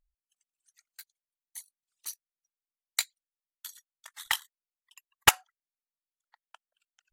Movement of an old DSLR camera, shifting the lens, opening the film canister, capturing a photo, and opening the camera inners.
broken, cam, canon, click, OWI, photography, playing, shifting, shot, shutter, snap